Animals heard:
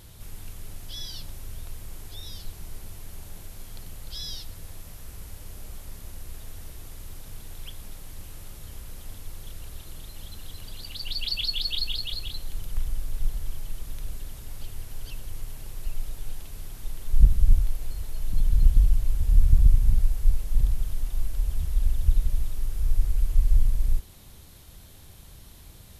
Hawaii Amakihi